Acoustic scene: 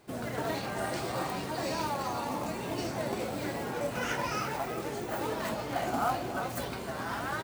crowded indoor